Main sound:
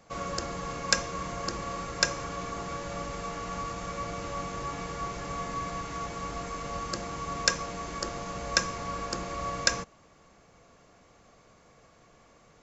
valve